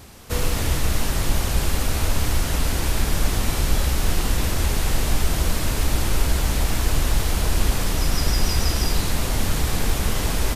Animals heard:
Mourning Dove, Yellow-rumped Warbler